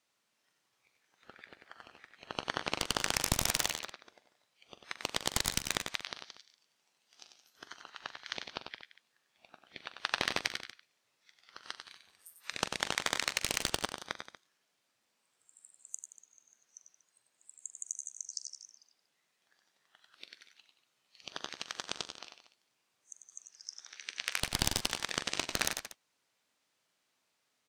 Bats at Hampstead Ponds
Bats, location-recording, Nature